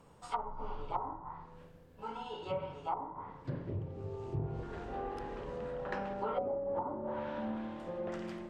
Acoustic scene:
elevator